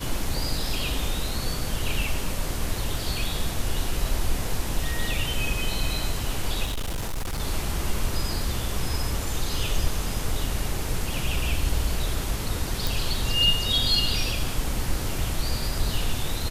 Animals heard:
Eastern Wood pewee, Hermit Thrush, Ovenbird, Red-eyed Vireo